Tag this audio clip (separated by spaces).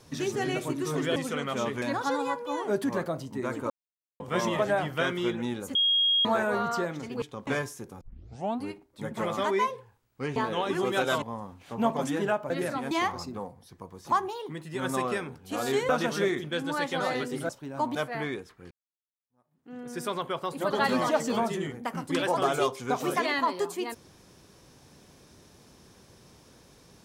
vocal-ambiences localization-assets interior stock-exchange